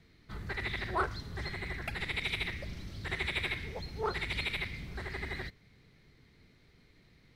Croaking frogs or toads. Swamp in the city park.
Recorded: 2015-06-25
Recorder: Tascam DR-40